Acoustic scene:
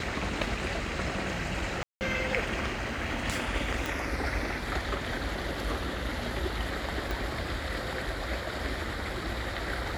park